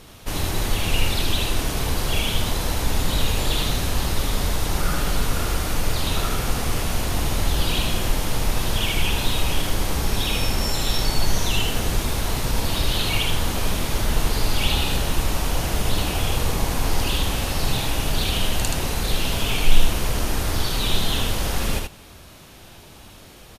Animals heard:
American Crow, Black-throated Green Warbler, Brown Creeper, Eastern Wood pewee, Red-eyed Vireo